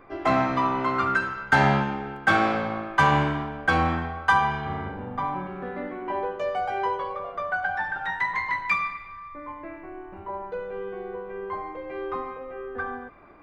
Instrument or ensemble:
solo piano